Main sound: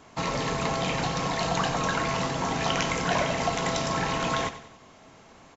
pump